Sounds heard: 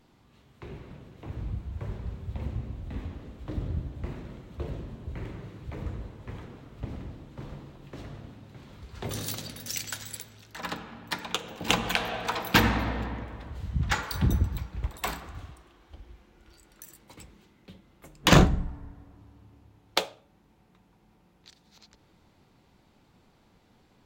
door open close, footsteps, keychain, light switch